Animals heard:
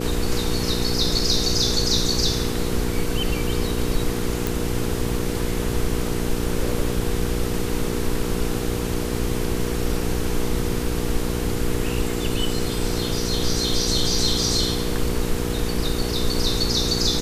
Blackburnian Warbler, Ovenbird, Swainson's Thrush